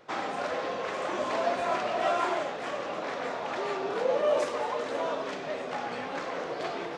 TRATADA190127 0790 organizada ja ganhou
Radio Talk - Stadium - Recording - Soccer - Ambience
Ambience, Ambient, Drum, Recording, Soccer, Talk